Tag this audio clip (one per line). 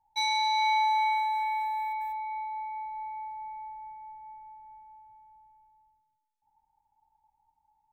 bell
metallic